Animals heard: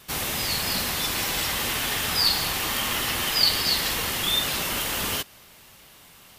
Mocking Cliff-Chat